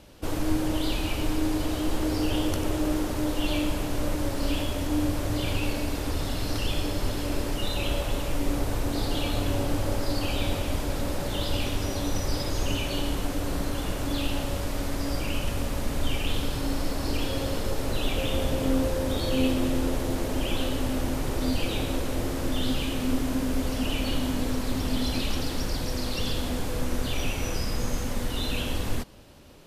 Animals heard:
Black-throated Green Warbler, Ovenbird, Pine Warbler, Red-eyed Vireo